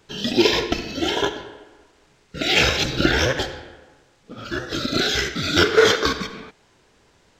monster sound
This is a (maybe scary) Sound of a (maybe scary) Monster.Have fun with this.
By the way: from now every week a new Sound comes out!
Laugh, Scary, Alien, Horror, Drone, Spooky, Scream, Original, Dark, Creepy, Evil, Halloween, Sound, Monster